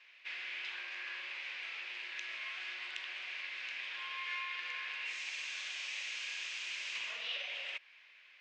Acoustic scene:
subway station